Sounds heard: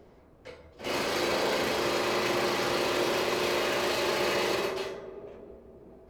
engine, drill, power tool, tools